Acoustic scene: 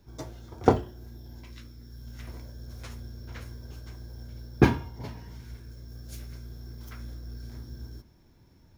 kitchen